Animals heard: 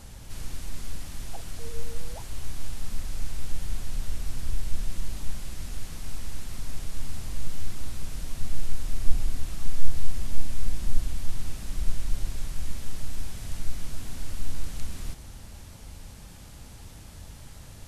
Hawaiian Petrel